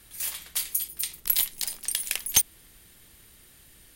Keys jingling and hitting cement. Microphone used was a zoom H4n portable recorder in stereo.
ambiance, city